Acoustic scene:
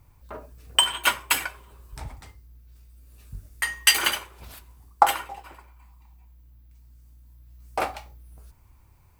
kitchen